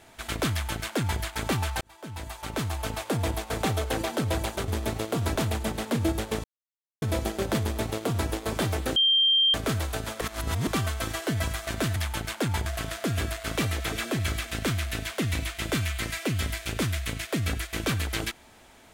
A looped and improved version of Slowspyk
dense, psytrance, loop